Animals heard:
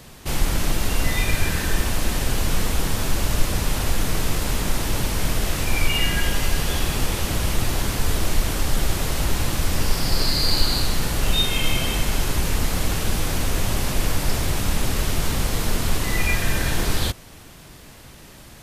Ovenbird, Pine Warbler, Wood Thrush